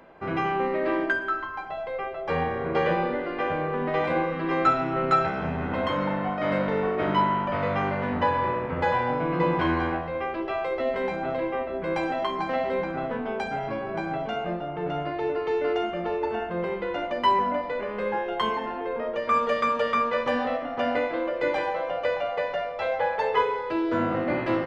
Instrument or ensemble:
solo piano